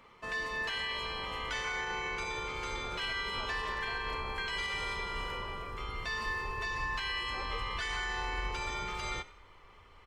LS 34612 FR Carillon
Lunchtime ambience and close carillon.
I made this recording in a square of Nanterre city (suburb of Paris, France),at the beginning of lunchtime.
One can hear some office workers walking and talking, and in the background, sounds from the surrounding city. At 0’46’’, chimes from the bell-tower right in front of me start to ring. Nice to hear it, isn’t it ?
Recorded in September 2020 with an Olympus LS-3 (internal microphones, TRESMIC system on).
Fade in/out and high pass filter at 160Hz -6dB/oct applied in audacity.